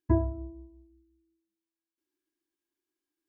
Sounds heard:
bowed string instrument, musical instrument, music